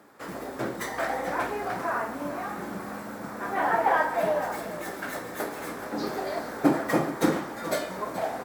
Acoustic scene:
cafe